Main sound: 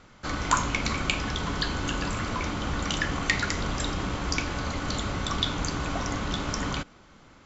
pump